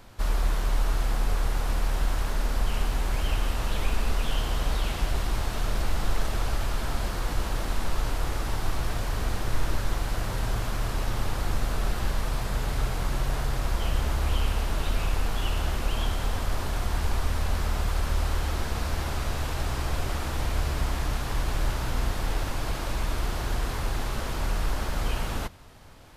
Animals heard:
Scarlet Tanager